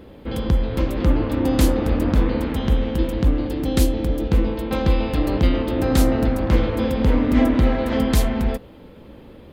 Music Loop I made, its faster beat and I think pretty sweet! It was made using An Ipad, garageband, various loops and whatnot. Some instruments provided are from myself, and also the smart instruments on garageband.
techno, trance, videogame, dance, music